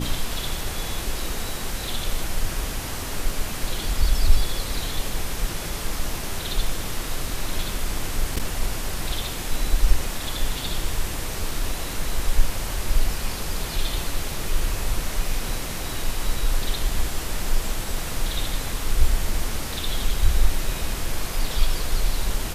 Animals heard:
Golden-crowned Kinglet, Mountain Chickadee, Red-breasted Nuthatch, Western Tanager, Yellow-rumped Warbler